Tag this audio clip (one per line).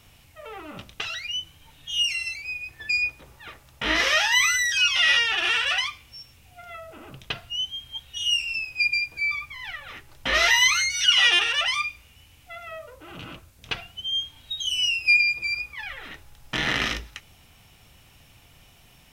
Wooden-hollow-door
Scary
Squeaky-Door